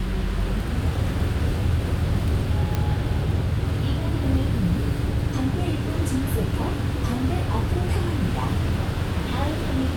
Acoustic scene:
bus